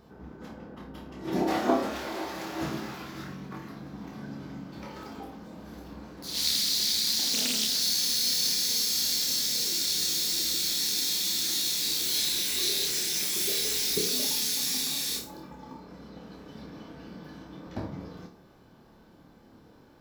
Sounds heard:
running water, toilet flushing, wardrobe drawer open close